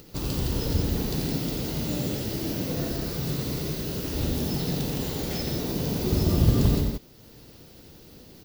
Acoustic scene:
park